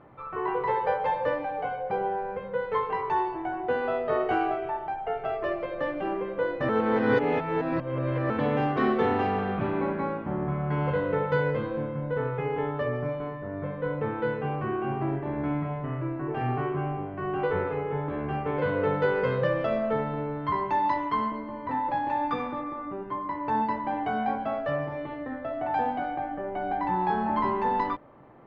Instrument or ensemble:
solo piano